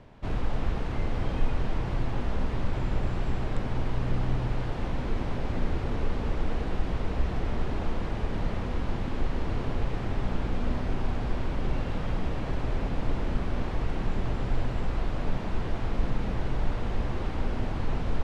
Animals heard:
Brown Creeper, Hermit Thrush